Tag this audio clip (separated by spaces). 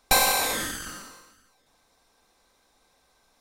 analog drum emtallic formant fx monotribe percussion